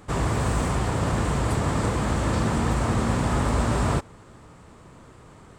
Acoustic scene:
street